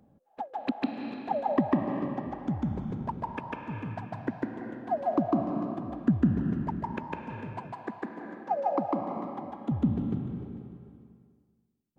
THE REAL VIRUS 04 - RESONANT FREQUENCY LOOP 100 BPM 4 4 - G#2
High resonant frequencies in an arpeggiated way at 100 BPM, 4 measures long at 4/4. Very rhythmic and groovy! All done on my Virus TI. Sequencing done within Cubase 5, audio editing within Wavelab 6.
100bpm, groove, loop, multisample, rhytmic, sequence